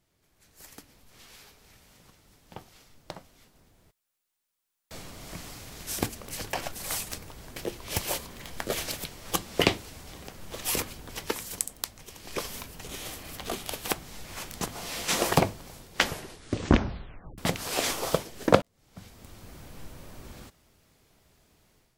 concrete 11d sneakers onoff
Putting sneakers on/off on concrete. Recorded with a ZOOM H2 in a basement of a house, normalized with Audacity.